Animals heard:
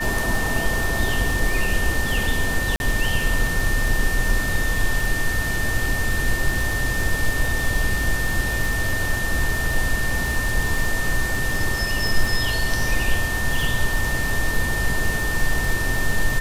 Black-throated Green Warbler, Scarlet Tanager